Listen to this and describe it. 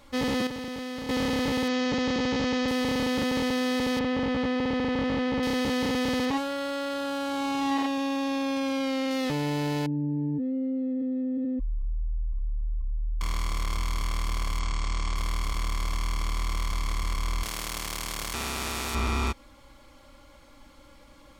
Formatted for the Make Noise Morphagene.
This reel consists of a number of drones and modular synth sounds separated into splices.
All sounds made with Hertz Donut and Piston Honda.